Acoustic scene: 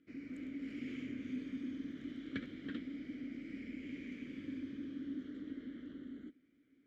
residential area